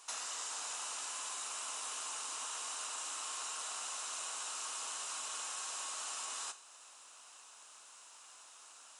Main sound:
vacuum cleaner